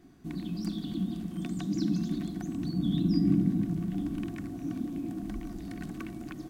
SALA - wind on pipes
recorded by SALA in Lithuania. here is his description: "rubbish left by people in nature...this time it were some kind of pipes from automobile. microphones placed inside and raining outside"